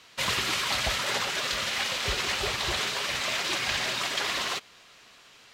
Water flowing into a drain 2
Recorder water going into a drain from a small fish pond. Can be useful also as a stream sound or small waterfall. (Check out my music on streaming services too - search for Tomasz Kucza.)
babbling, brook, creek, drain, flow, flowing, liquid, river, splash, stream, water, waterfall